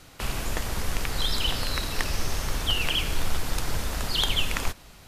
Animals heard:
Black-throated Blue Warbler, Red-eyed Vireo